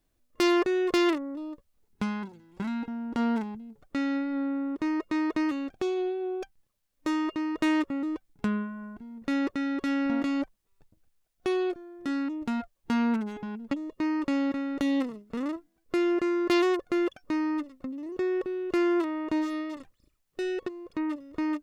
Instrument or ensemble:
acoustic guitar